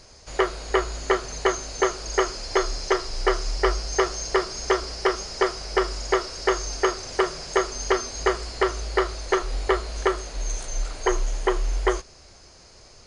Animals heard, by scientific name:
Boana faber